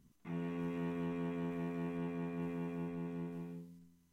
A real cello playing the note, F2 (2nd octave on a keyboard). Sixth note in a chromatic C scale. All notes in the scale are available in this pack. Notes, played by a real cello, can be used in editing software to make your own music.